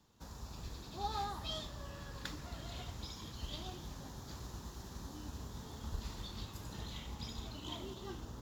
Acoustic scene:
park